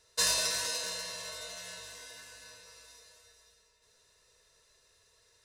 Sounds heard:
hi-hat, cymbal, percussion, musical instrument, music